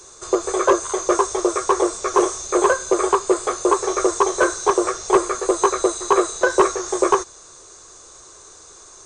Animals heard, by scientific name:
Boana faber